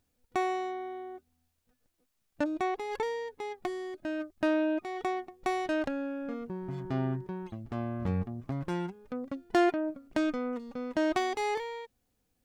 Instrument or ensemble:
acoustic guitar